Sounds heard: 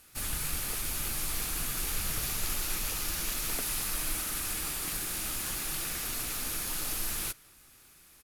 thunder, rain, water, thunderstorm